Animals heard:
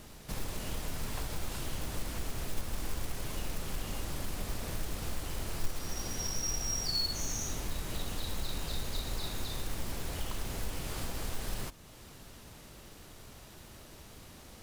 Black-throated Green Warbler, Ovenbird, Red-eyed Vireo